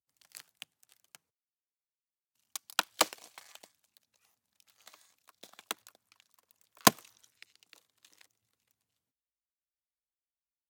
Ice sheet about 8mm thick being slowly stepped on to give a cracking and creaking noise. Applied 25Hz high pass filter, no limiting or normalizing.
Rode M3 > Marantz PMD-661